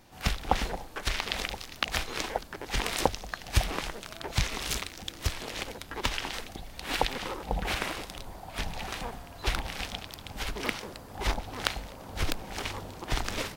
09 Footsteps on leaves; faster pacing; open space; near; nature
Faster pacing; open space; near; nature; birds; footsteps; leaves field-recording forest ambient
ambient, birds, Faster, field-recording, leaves, nature, near, open, pacing